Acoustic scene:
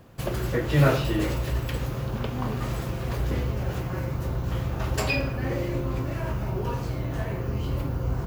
crowded indoor